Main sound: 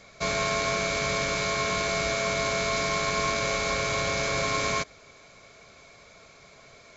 pump